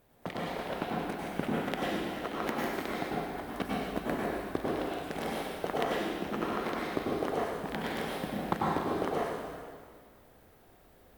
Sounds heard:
run